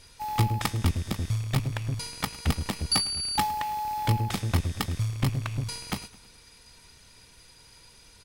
electro loop
loop made with 4 instances of mr. alias pro custom built patches in Renoise